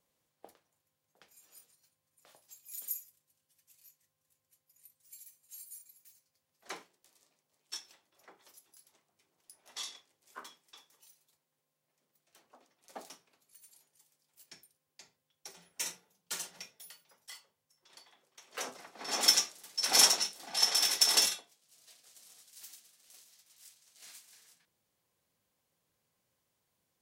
Padlock Chain Lock Unlock
Heavy chain, padlock pulled through metal gate, unlocked. Keys rattle, footsteps, locked again, chain rattle.